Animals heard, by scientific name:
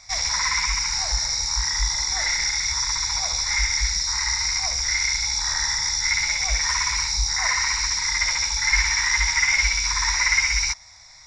Boana albopunctata, Physalaemus cuvieri